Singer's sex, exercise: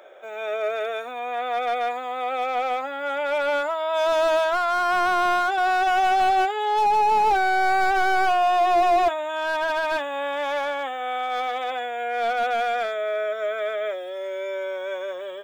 male, scales